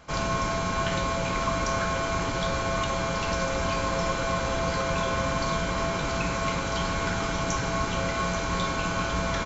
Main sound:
pump